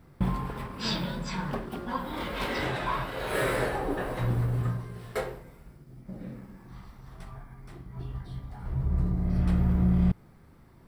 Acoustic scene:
elevator